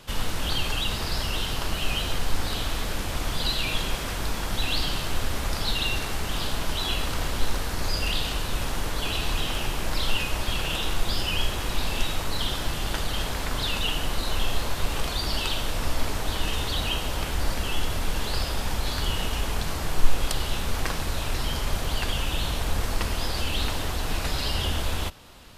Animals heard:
Red-eyed Vireo